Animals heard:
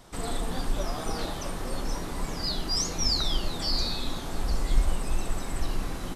Rufous-collared Sparrow, Yellow-faced Grassquit